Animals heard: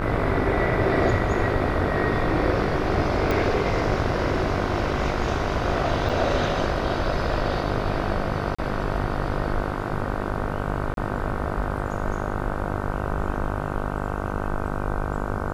Black-capped Chickadee